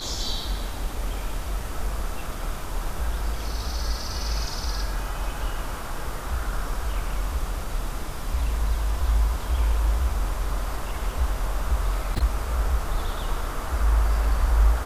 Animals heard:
Chipping Sparrow, Ovenbird, Red-breasted Nuthatch, Red-eyed Vireo